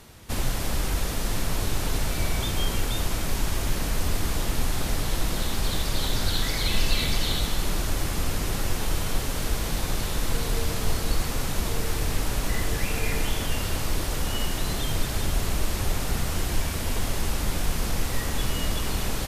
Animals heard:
Hermit Thrush, Ovenbird, Swainson's Thrush